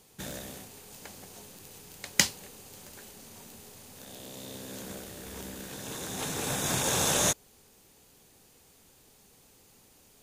Toy Train Couple Up
A toy train backing into three trucks, coupling up, and shunting them away.